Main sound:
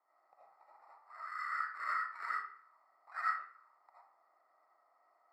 cough